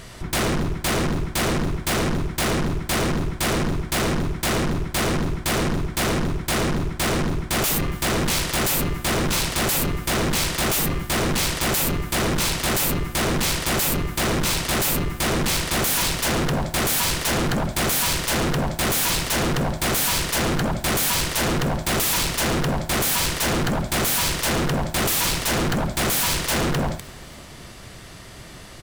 Evil Kitchen
Something I made using Caustic 3 for Android.
evil, kitchen, noise, sink, splatter, water